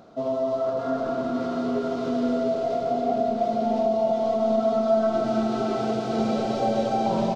music heard in the distance